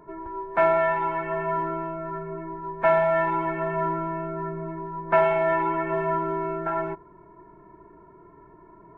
Here is a swinging Flemish bell. This bell can be used to call people to church, or for anything else. Hope you enjoy.
Bells, Carillon, Church